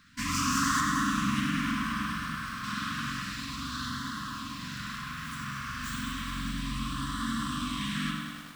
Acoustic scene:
street